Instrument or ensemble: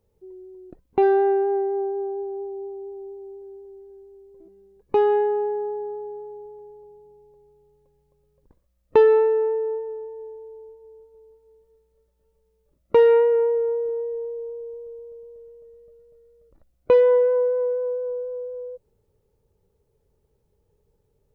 electric guitar